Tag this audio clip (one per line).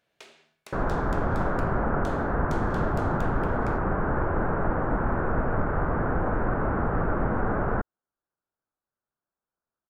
130-bpm
acoustic
ambient
beam
beat
beats
board
bottle
break
breakbeat
cleaner
container
dance
drum
drum-loop
drums
fast
food
funky
garbage
groovy
hard
hoover
improvised
industrial
loop
loops
lumber
metal
music